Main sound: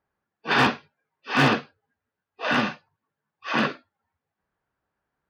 sniff